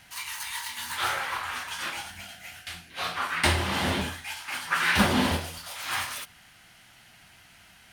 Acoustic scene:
restroom